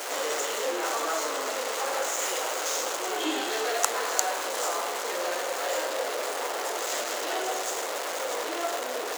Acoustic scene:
subway station